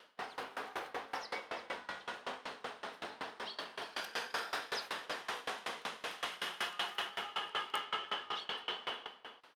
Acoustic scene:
residential area